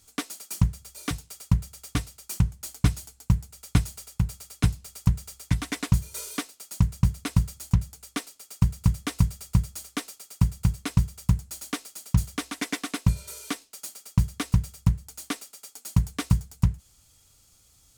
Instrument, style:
drum kit, rock